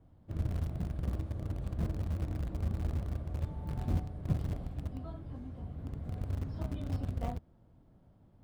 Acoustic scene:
bus